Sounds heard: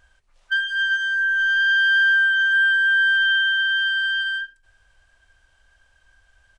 wind instrument and woodwind instrument, musical instrument, music